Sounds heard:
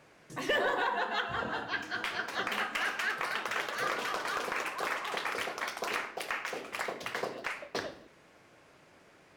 applause, crowd, laughter, human group actions, human voice